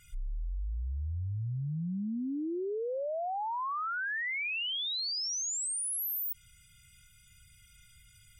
Sine Waveform Sweep from 0 to 16 kHz. This was just an excuse to see the pretty colours in the waveform preview :) Made with Sytrus software synthesiser in FL Studio at 64X oversampling.